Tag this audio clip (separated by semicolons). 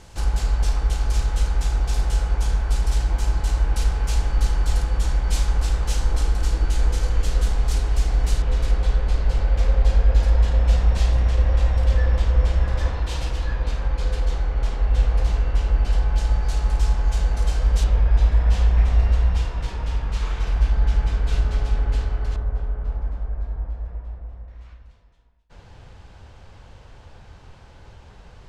engine; field-recording; locomotive; machine; sound-effect; train